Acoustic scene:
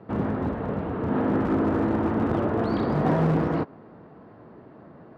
street